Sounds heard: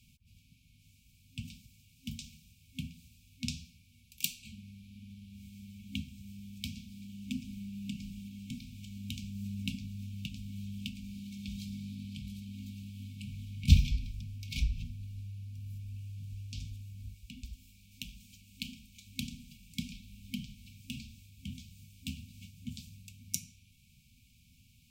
footsteps, light switch, window open close